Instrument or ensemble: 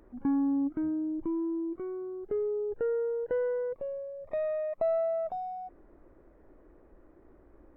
electric guitar